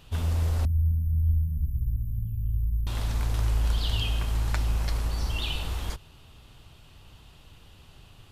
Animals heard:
Red-eyed Vireo